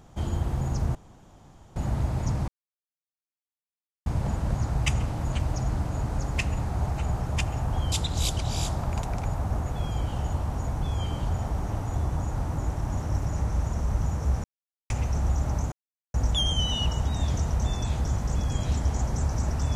birds traffic
Traffic in the background while recording birds during early morning walk through a nature trail with the Olympus DS-40/Sony Mic.
animal, bird, birdsong, field-recording, song, traffic